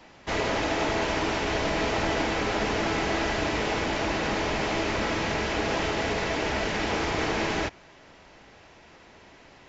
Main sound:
fan